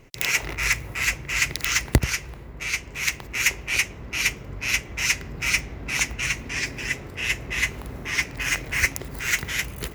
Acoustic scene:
park